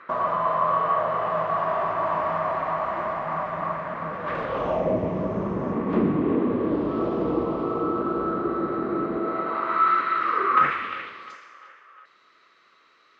Mechanical Shutdown
A machine door shutting down